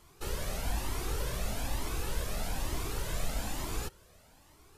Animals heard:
Golden-crowned Kinglet